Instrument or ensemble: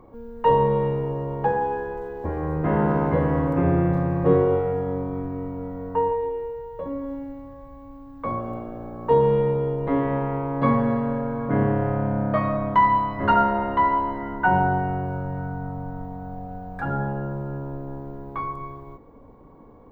solo piano